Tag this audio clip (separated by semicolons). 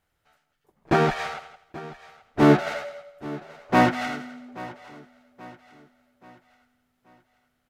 echo; guitar; tube